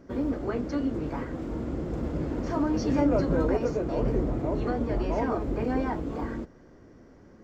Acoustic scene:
subway